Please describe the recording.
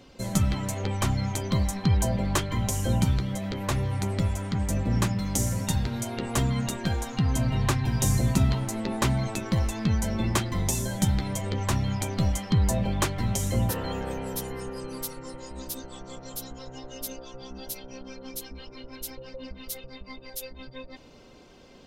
Always sunshine
A funny, positive loop.